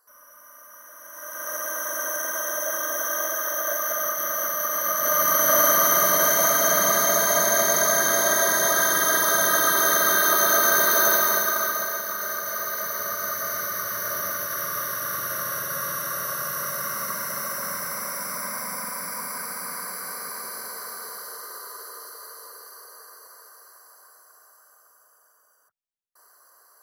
Chitter ambiance5
While working on the Creature in da cave sound effects, I somehow came up with this. At fist I thought it wouldn't turn out so well, but when I herd it, I said to myself THIS IS AWESOME!!! And then I new I had created something wonderful. This sample is PERFECT for tense moments in haunted houses, and sneaking around in alien ship corriders. Enjoy!!
ambiance, chitter, creepy, drama, horror, shiver, spine, spine-tingling, tense, tingling